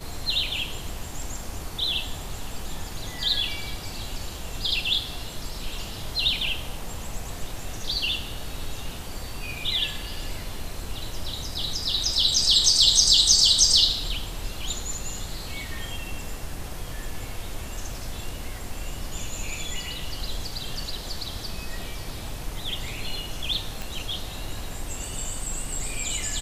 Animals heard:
Black-and-white Warbler, Black-capped Chickadee, Ovenbird, Red-breasted Nuthatch, Red-eyed Vireo, Rose-breasted Grosbeak, Wood Thrush